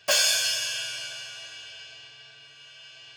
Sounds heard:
hi-hat, cymbal, percussion, musical instrument, music